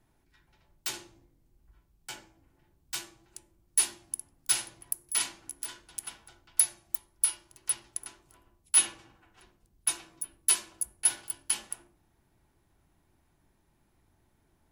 handling some small metal pieces on top of a metal workbench.